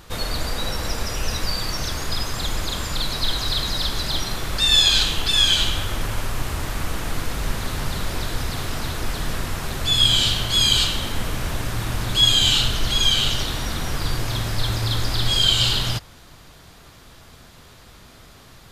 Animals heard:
Black-throated Green Warbler, Blue Jay, Ovenbird, Winter Wren